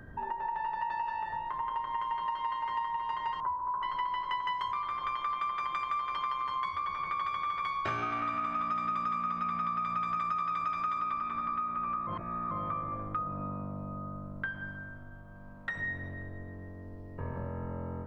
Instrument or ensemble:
solo piano